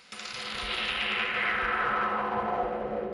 ABIDAR Dina 2022 son2
For my second sound I wanted to create a strange sound such as an alien music.
To create this effect I recorded coins falling and spinning on my classroom table.
I started by adding a time slip then by the Wahwah effect to make this alien sound.
I also added echo to intensify the alien effect and I changed the speed to 0.70, so I slowed it down to give a more creepy effect.
I ended up putting a fade in.
Sci-Fi, Strange, Space, Alien